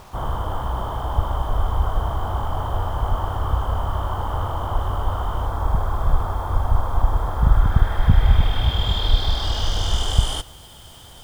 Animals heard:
Cedar Waxwing